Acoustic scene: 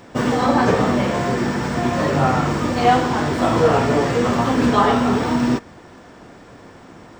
cafe